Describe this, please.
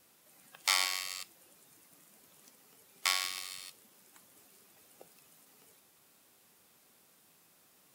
Put a boing in your film. Recorded with iphone 4s.